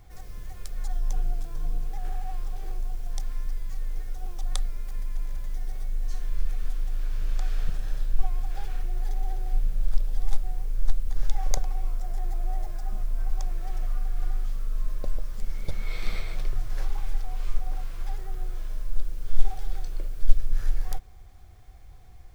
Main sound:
mosquito